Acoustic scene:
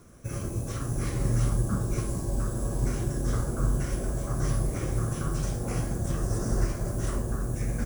elevator